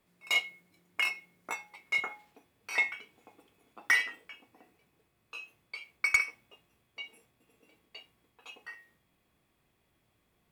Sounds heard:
chink and clink, glass